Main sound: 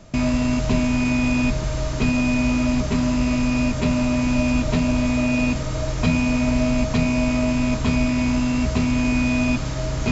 slide rail